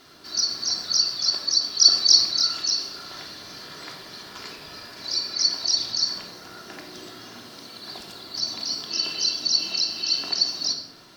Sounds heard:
bird vocalization and bird call and bird song, bird, wild animals, animal